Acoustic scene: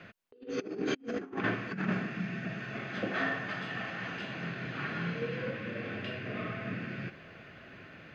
elevator